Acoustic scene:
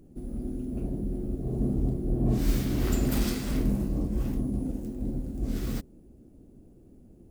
elevator